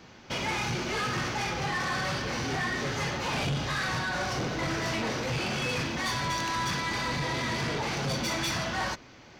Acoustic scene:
crowded indoor